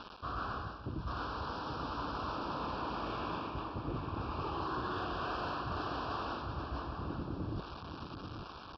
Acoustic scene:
street